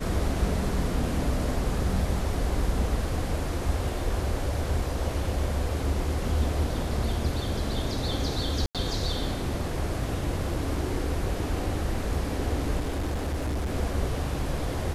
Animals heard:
Ovenbird